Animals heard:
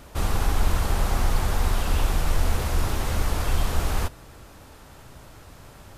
Red-eyed Vireo